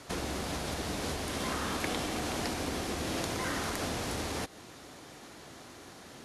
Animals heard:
Red-bellied Woodpecker